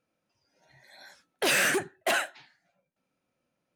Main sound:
cough